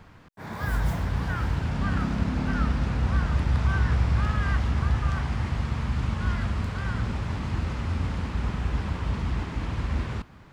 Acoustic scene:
residential area